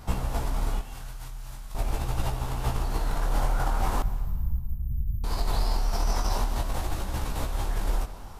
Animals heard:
Northern Parula, Red-breasted Nuthatch